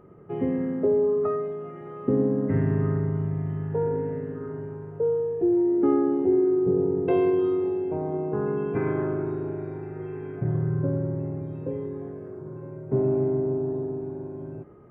pianosound made with m4l